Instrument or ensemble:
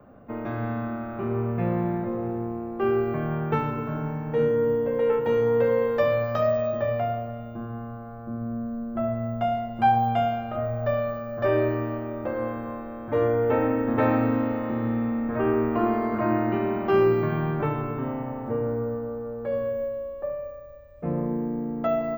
solo piano